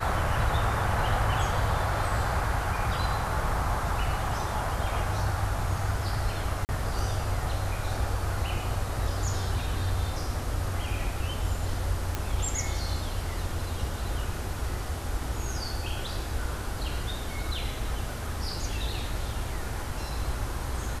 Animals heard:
Black-capped Chickadee, Gray Catbird